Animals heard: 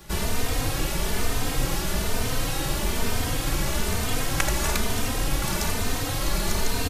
Pine Warbler